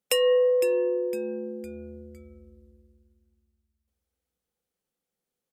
Glass Bowl 3
Large-sized Pyrex bowl struck once with a fingernail. Recorded with a 5th-gen iPod touch. Edited with Audacity.
bell, bowl, chime, ding, glass, ping, pyrex, ring, ringing, strike